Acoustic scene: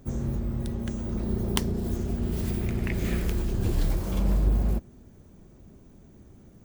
bus